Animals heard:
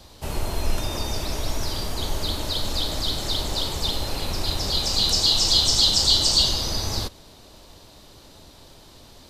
American Robin, Black-capped Chickadee, Black-throated Green Warbler, Chestnut-sided Warbler, Ovenbird